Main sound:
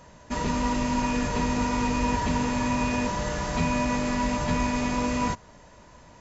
slide rail